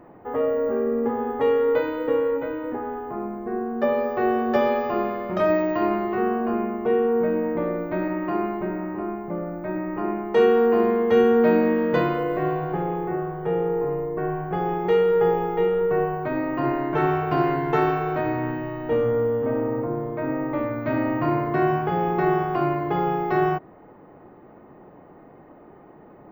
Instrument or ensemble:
solo piano